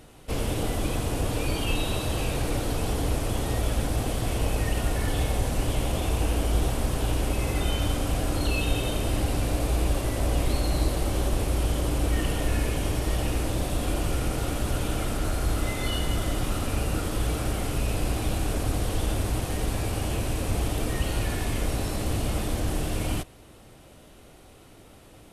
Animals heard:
Wood Thrush